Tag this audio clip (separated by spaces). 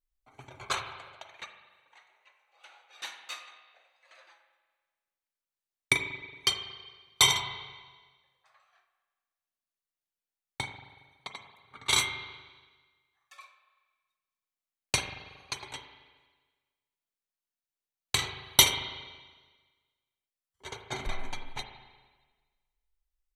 dish dishes Foley onesoundperday2018